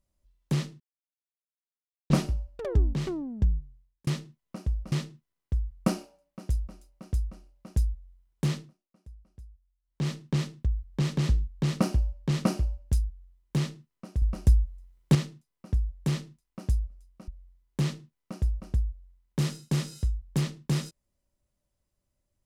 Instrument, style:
drum kit, hiphop